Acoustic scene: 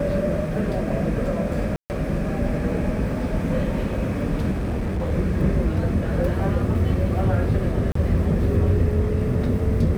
subway